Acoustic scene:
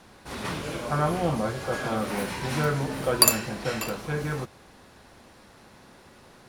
restaurant